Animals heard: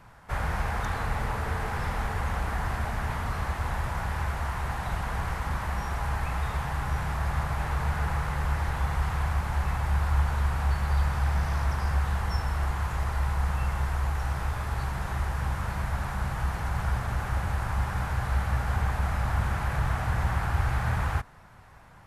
Song Sparrow